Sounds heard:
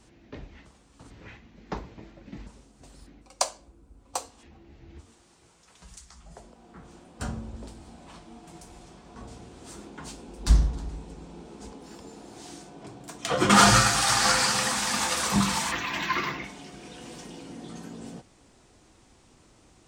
door open close, footsteps, light switch, toilet flushing